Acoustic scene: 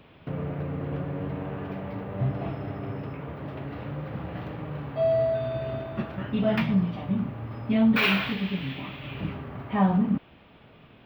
bus